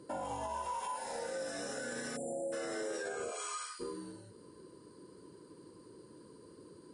strange sound design, futuristic bassline (maybe). Final step of processing of the bunker bar sample in Ableton.
Sadly dont remember what effect I put here ...